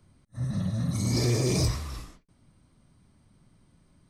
A powerful low pitched voice sound effect useful for large creatures, such as orcs, to make your game a more immersive experience. The sound is great for attacking, idling, dying, screaming brutes, who are standing in your way of justice.
fantasy, gamedeveloping, gaming, arcade, indiedev, sfx, indiegamedev, Orc, Voices, Talk, games, vocal, low-pitch, RPG, monster, deep, brute, male, videogame, game, Speak, voice, gamedev, videogames, troll